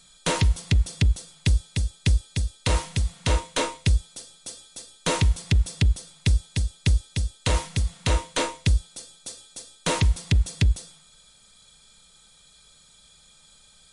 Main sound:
drums